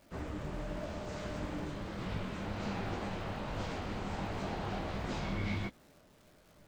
Elevator to subway (metro) station in Vienna, Austria
Inside an elevator at a subway (metro) station in Vienna, Austria. XY recording with Tascam DAT 1998, Vienna, Austria
Subway, Field-Recording, Transport, Metro, Elevator, City, Stereo, Public, Travel